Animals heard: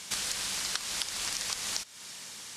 Mourning Dove